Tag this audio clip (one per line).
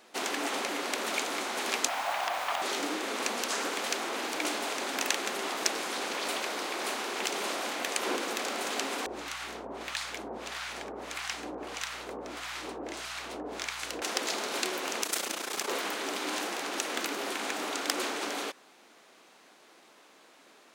city
rain
water